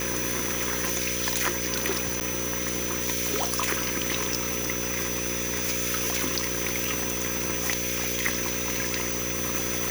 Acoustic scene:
restroom